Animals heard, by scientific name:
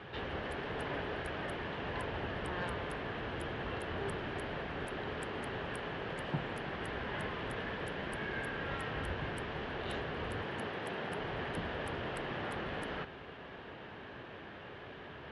Decticus albifrons